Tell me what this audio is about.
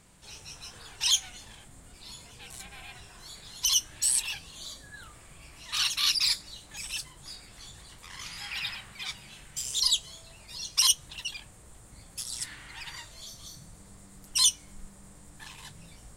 Lorikeet Parrot Calls, Ensemble, A
Raw audio from within the 'Lorikeet' enclosure at Jacksonville Zoo in Florida. You can also hear deep squawks from another enclosure in the distance.
An example of how you might credit is by putting this in the description/credits:
The sound was recorded using a "H1 Zoom recorder" on 22nd August 2017.
bird, parrot, zoo, group, birds, lorikeet, ensemble, calls, calling, call